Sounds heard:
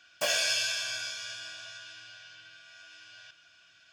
hi-hat, cymbal, percussion, musical instrument, music